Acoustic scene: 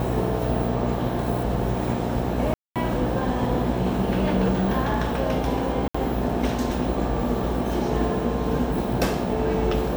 cafe